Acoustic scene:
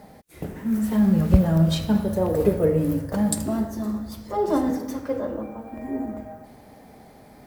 elevator